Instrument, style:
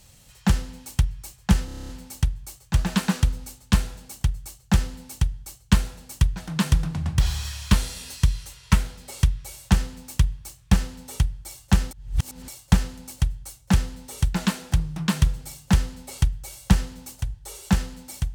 drum kit, dance